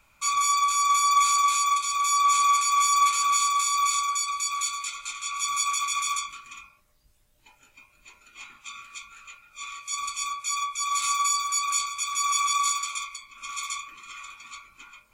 This is a recording of a metal desk creaking with very little movement. I recorded this sound, amplified it, and removed the white noise. That's the only processing this sound has gone through.
I'm sure this sound can be modified in many different ways and put to countless uses.
Be sure to check out the variations of this sounds from the "Creaking Metal Pack"
Recorded with: Shure SM57 Dynamic Microphone.